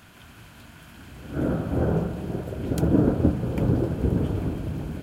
Midnight Rain, Mic on the Windowsill
Stereo recording via SONY Xperia XZ1 Compact